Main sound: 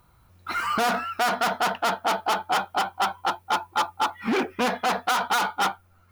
laughter